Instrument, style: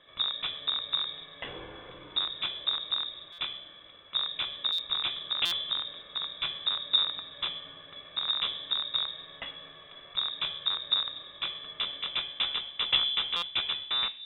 drum kit, rock